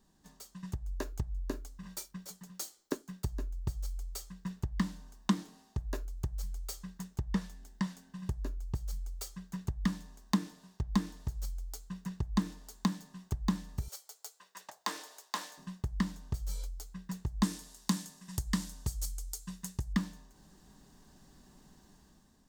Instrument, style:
drum kit, funk